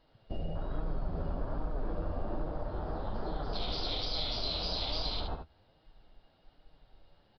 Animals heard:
Hermit Thrush, Ovenbird